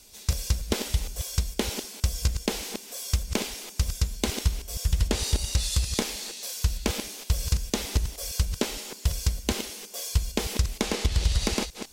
Dynamic Drums Loop
Puch-kick
140 bpm